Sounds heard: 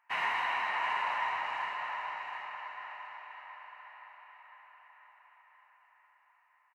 breathing, respiratory sounds